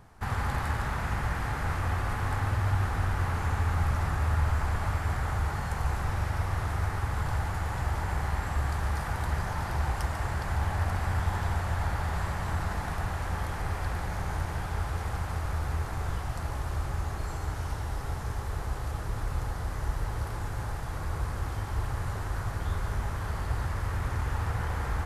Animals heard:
unidentified bird